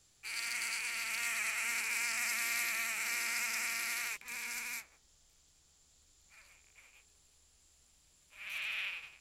blue mud-dauber wasp
These mud daubers are plentiful around here. This one is building a nest in the garage. I'm sure it'll be packed with spider meals very soon.
Sphecidae, buzzing, wasp, building, Mud-dauber, working, Crabronidae, dirt-dauber, insect, nest